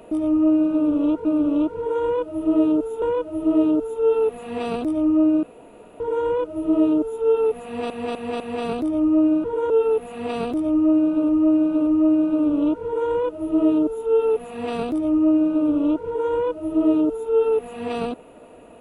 creepy reverse loop
i recorded my voice and added some reverb to it then reversed it for a chilling effect
creepy, loop, reverse, voice, weird